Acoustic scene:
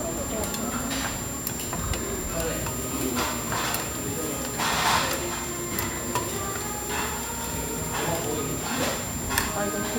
restaurant